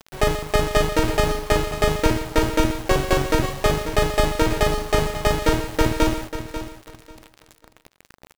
melody synth techno electronic pattern
pattern, techno